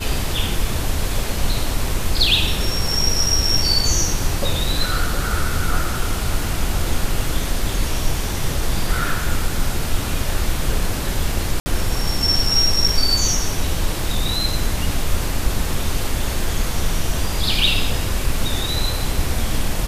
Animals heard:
Black-throated Green Warbler, Blue-headed Vireo, Eastern Wood pewee, Red-eyed Vireo